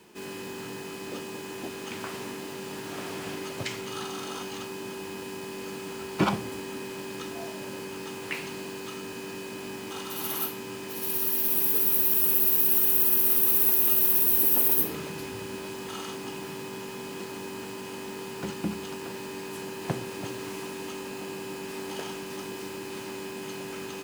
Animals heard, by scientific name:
Poecilimon sanctipauli